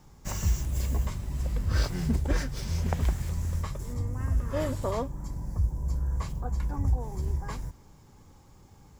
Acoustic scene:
car